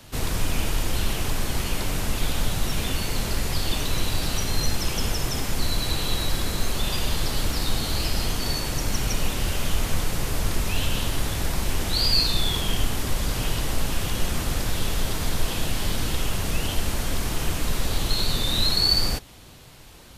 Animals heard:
Black-throated Blue Warbler, Eastern Wood pewee, Great Crested Flycatcher, Red-eyed Vireo, Winter Wren